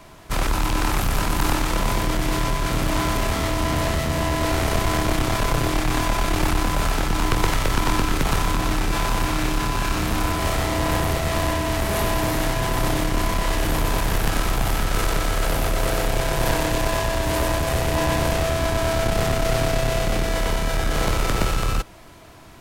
Еvil noise (fm mod)
automation underwent 17 parameters in the modulation matrix
synthesizer ToxicBiohazard (Image-Line)